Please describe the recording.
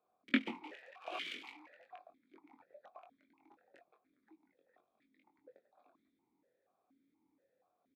Stone On Water 03
Field-recording, Waves, water, Rock, Nature